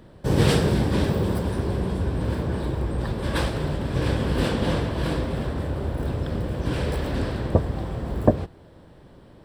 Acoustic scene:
residential area